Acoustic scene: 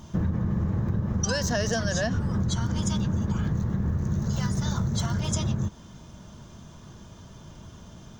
car